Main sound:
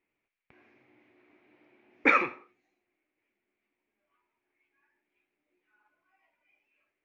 cough